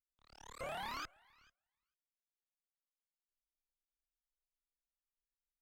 I used FL Studio 11 to create this effect, I filter the sound with Gross Beat plugins.
fx, lo-fi, robotic, sound-design, digital, game, sound-effect, electric, computer